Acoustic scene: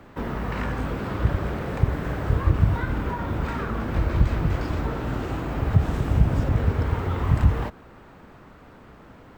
residential area